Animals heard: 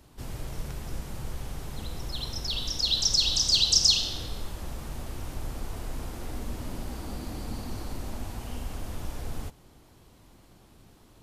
Ovenbird, Pine Warbler, Red-eyed Vireo